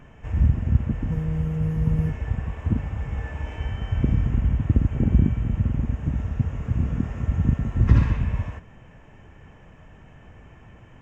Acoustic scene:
residential area